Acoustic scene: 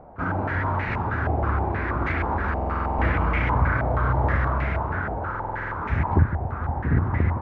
street